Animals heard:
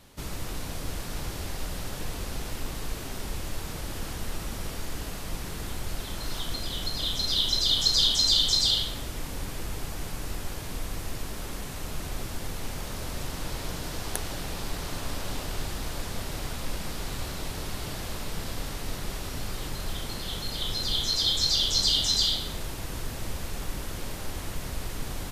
Ovenbird